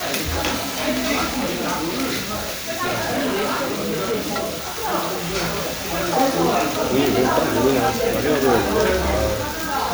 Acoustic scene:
restaurant